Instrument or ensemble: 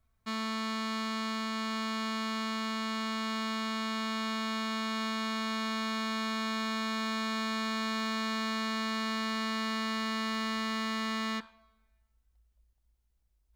accordion